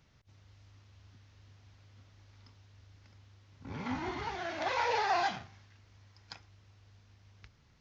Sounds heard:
zipper (clothing), domestic sounds and home sounds